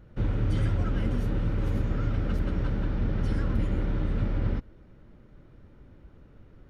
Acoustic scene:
car